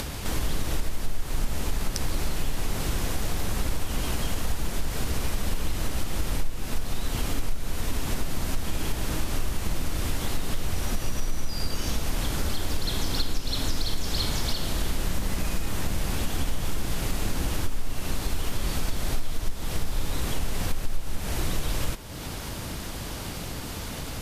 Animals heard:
Black-throated Green Warbler, Ovenbird